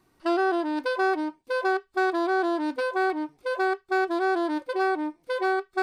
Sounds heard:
wind instrument and woodwind instrument, musical instrument, music